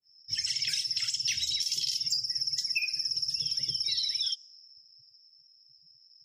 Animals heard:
Red-backed Scrub-Robin, White-browed Sparrow-Weaver